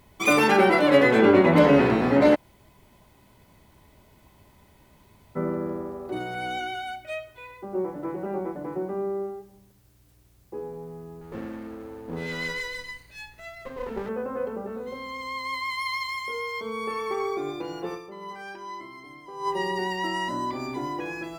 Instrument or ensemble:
accompanied violin